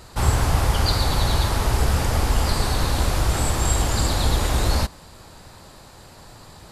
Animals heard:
American Goldfinch, unidentified bird